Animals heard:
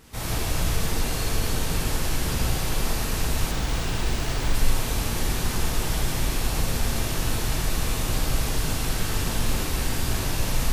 Black-throated Green Warbler